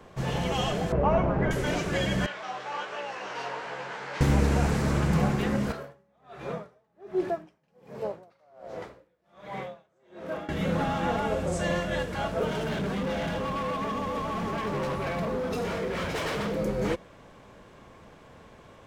Evening atmosphere outside the very excellent café and restaurant "San Anton" in Agüimes on the island of Gran Canaria. People are sitting outside the café, cars and scooters passing by, children are playing.
Recorded with a Zoom H2 with the mics set at 90° dispersion.
This sample is part of the sample-set "GranCan" featuring atmos from the island of Gran Canaria.